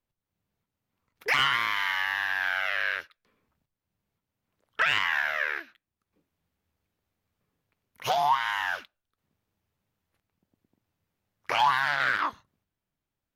A few different options for a high monster/creature scream, or maybe it's just me after a project crash. It's fun to be a monster.